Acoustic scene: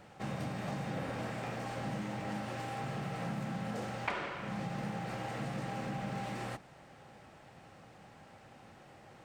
cafe